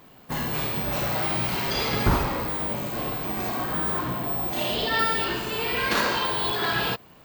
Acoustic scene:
cafe